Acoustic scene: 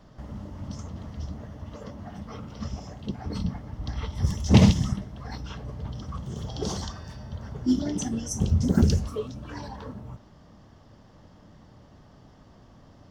bus